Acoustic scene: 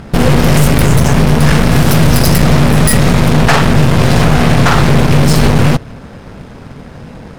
restaurant